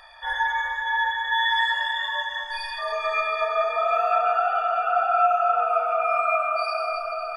This is my first noise I've ever uploaded, so any tips to improve this or any future sounds are welcome. The original sound came from a subway car screeching to a halt and it was edited with Audacity and Adobe Premiere. Enjoy!